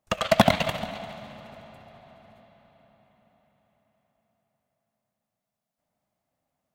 microphone + VST plugins
effect, fx, sfx, sound